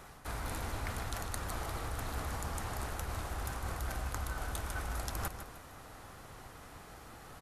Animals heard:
Canada Goose